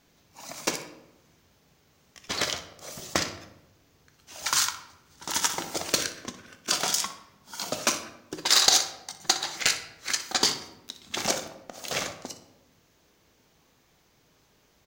Opening and Closing Small Plastic Drawers with small components 2
Opening and Closing Small Plastic Drawers with small components
Drawers, Opening, small, components, Closing